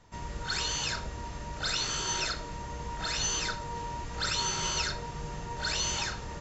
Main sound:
slide rail